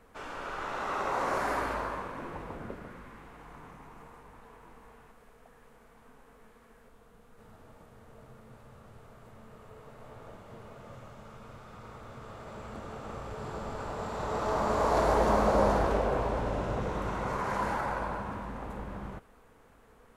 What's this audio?
Zoom H5 mid-distance pass-by recording